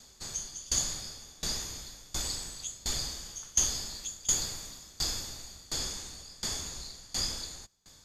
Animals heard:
unidentified bird